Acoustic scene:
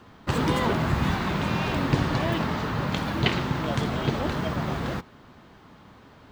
residential area